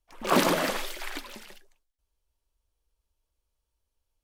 Water Motion 01
Sound of a slight water movement.
Gear : Rode NTG4+
moving, motion, movement, field-recording, Water, shake